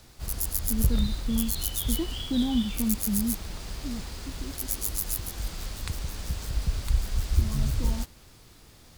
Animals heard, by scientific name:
Chorthippus vagans